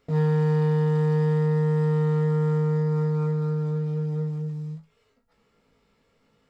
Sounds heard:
wind instrument and woodwind instrument, musical instrument, music